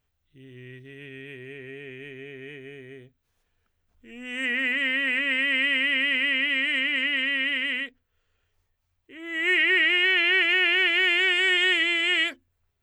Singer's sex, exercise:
male, long tones